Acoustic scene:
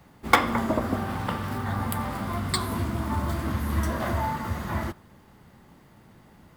restaurant